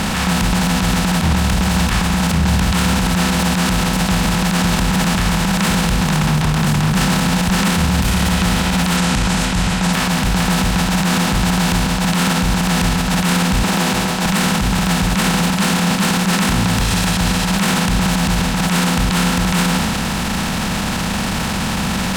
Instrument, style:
drum kit, latin